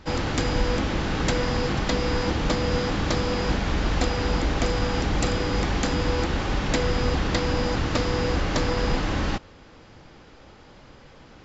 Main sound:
slide rail